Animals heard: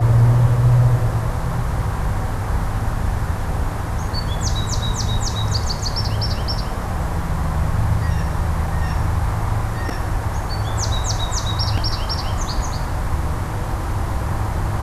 American Goldfinch, Blue Jay